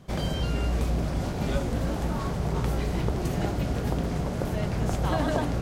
Karlsplatz 2b Ubahn Einf
Recording from "Karlsplatz" in vienna.
field-recording, people, vienna, karlsplatz